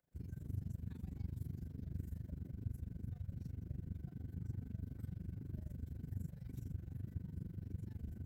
Aeroplane Cabin
Loopable recording of ambience in the cabin of an aeroplane prior to takeoff, with engine noise and voices of passengers. TUI flight from Manchester July 2018, 737 (I think). Recorded with Voice Recorder on a Samsung Galaxy S8 smartphone and edited with Adobe Audition.
airplane, cabin, people, transport